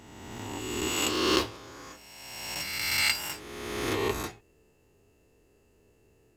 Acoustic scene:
kitchen